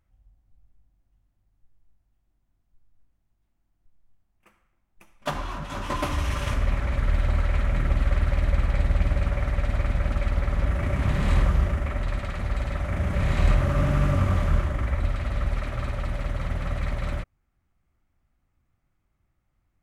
fork lift start and run